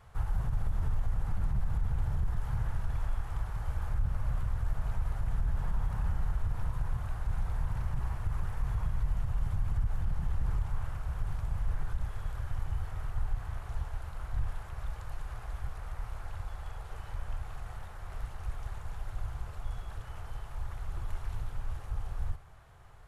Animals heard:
Black-capped Chickadee